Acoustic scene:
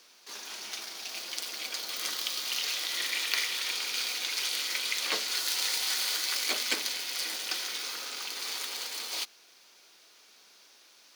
kitchen